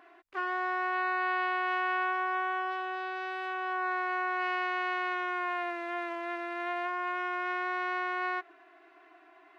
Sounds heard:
trumpet, brass instrument, musical instrument, music